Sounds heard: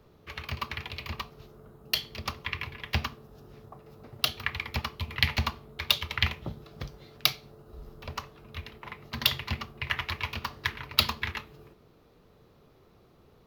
keyboard typing, light switch